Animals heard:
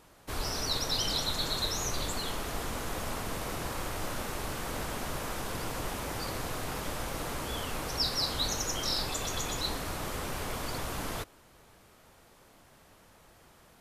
Dusky Flycatcher, Fox Sparrow